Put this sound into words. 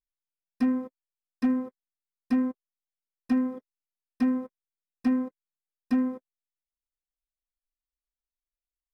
Some plucks with old zither instrument recorded at home, retuned in Ableton.
home-recording, rodentg3, Zither